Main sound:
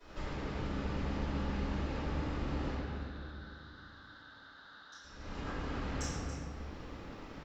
valve